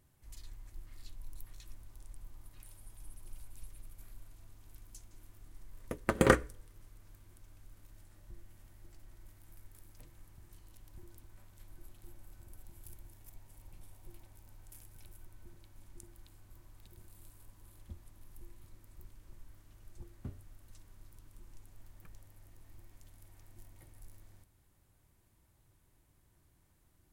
Close up recoding of something frying slowly.